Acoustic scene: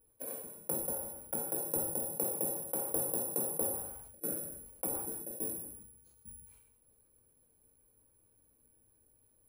kitchen